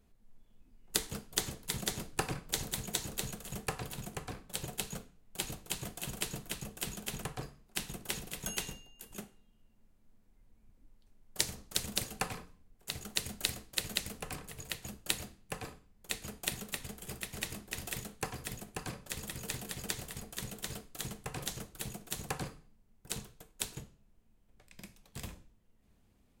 Sound of me typing on my old typewriter (the model is Hermes 3000) ranging from fast-paced typing to single letters, the margin bell ringing, scrolling the paper up and down... Recorded on my Zoom H5 Stereo Mic